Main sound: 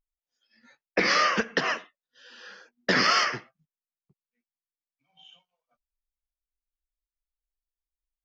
cough